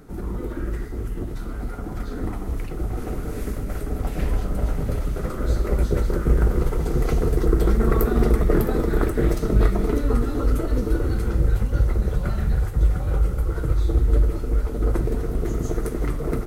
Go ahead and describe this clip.
Sonic Postcard AMSP Mebi Yesica
CityRings, SonicPostcard, Spain